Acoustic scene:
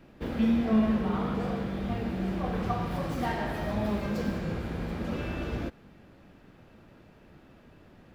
cafe